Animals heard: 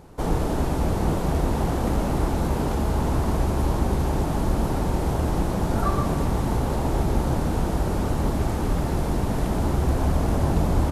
Canada Goose